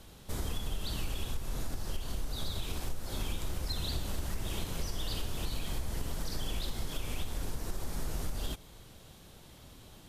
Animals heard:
Red-eyed Vireo